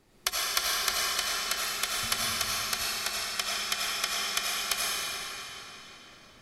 Mysounds HCP Maël plush
This is one of the sounds producted by our class with objects of everyday life.
France, Mysounds, Pac, Theciyrings